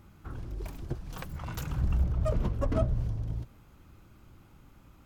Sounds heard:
squeak, accelerating and revving and vroom, vehicle, engine